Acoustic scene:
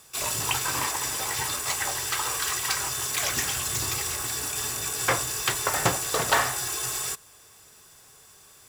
kitchen